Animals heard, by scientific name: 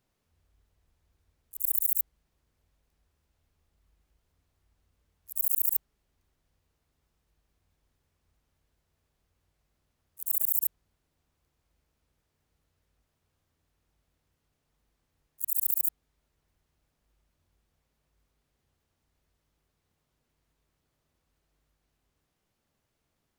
Antaxius difformis